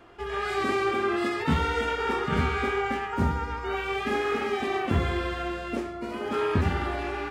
LS 33506 PH Parade
Parade (Calapan city, Philippines).
I recorded this audio file in the evening of January 1st of 2017, in Calapan city (Oriental Mindoro, Philippines). In the street, a parade held in honour of Santo Nino (Jesus Crist) was passing by. You can hear the band playing music while walking ahead of a statue of Santo Nino perched on a truck, and the ambience in the surrounding (people talking, vehicles, etc…)
Recorded with an Olympus LS-3 (internal microphones, TRESMIC ON).
Fade in/out and high pass filter 160Hz -6dB/oct applied in Audacity.
ambience, band, crowd, drums, field-recording, horn, instruments, music, new-year, parade, people, Philippines, street, trumpets, vehicles, voices